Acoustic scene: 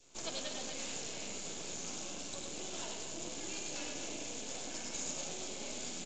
crowded indoor